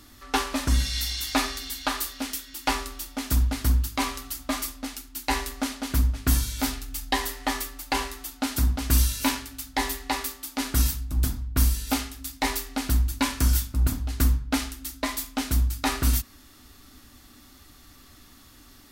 Hip Hop Kit beats
Some shuffle hip hip hop drum beats I played on my Gretsch Catalina Jazz kit. Mapex Fastback 12" snare drum. Added some oomph to the kick. Some fills in the end.
effects, hip, loop, shuffle, drums, hop, improvised, beats, funky